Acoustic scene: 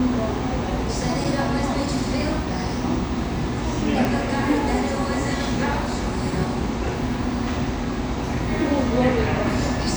cafe